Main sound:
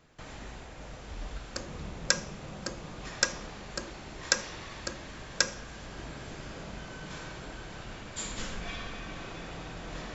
valve